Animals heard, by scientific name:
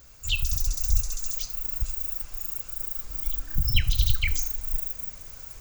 Bicolorana bicolor